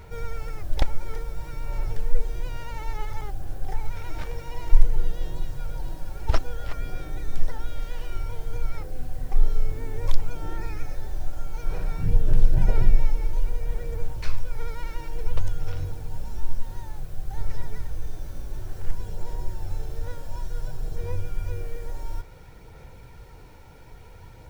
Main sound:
mosquito